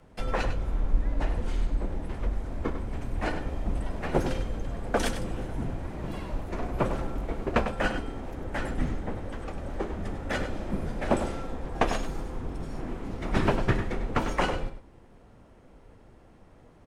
Gasoil train leaves station, slowly. Tupiza, Bolivia.
Small train station in Tupiza, south Bolivia.
Recorded with Zoom H4N using internal mics (XY). Mics at a 50 cm distance from the rails.
bolivia, field-recording, gasoil, machine, rail, train, tupiza